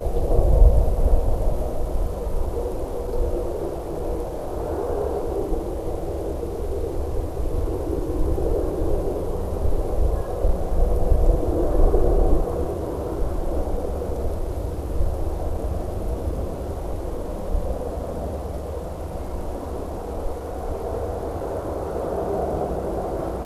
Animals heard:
Canada Goose